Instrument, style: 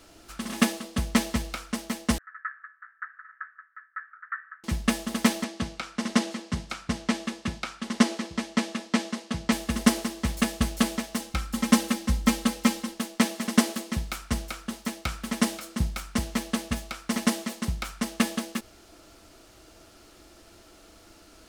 drum kit, latin